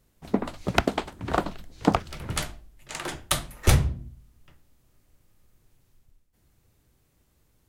Small group of people leaving a room
A chair scrapes on the floor; three people walk to a door, then open it and close it again. Uses the following sound files:
footstep, feet, walk, leaving, room, footsteps, leave, scrape, close, door, chair, people, walking, steps, open